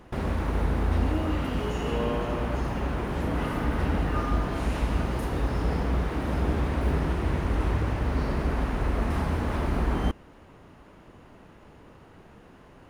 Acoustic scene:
subway station